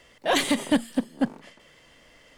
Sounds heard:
giggle, laughter, human voice